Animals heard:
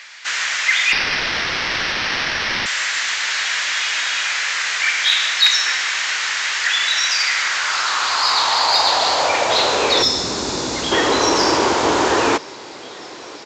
Common Yellowthroat, Gray Catbird